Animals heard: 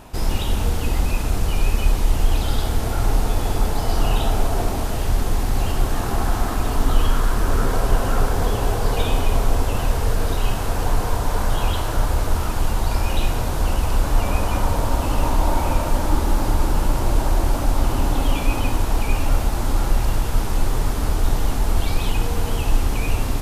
American Crow, American Robin, Black-capped Chickadee, Red-eyed Vireo